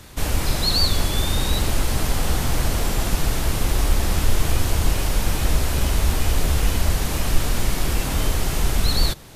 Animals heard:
Eastern Wood pewee